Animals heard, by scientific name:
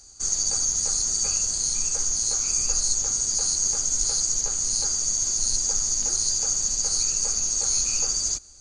Boana faber, Dendropsophus elegans, Leptodactylus latrans